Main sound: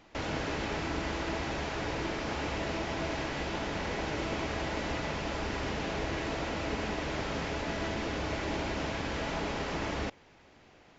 fan